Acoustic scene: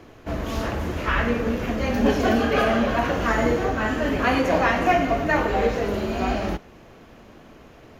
subway station